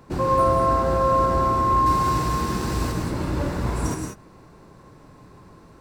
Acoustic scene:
subway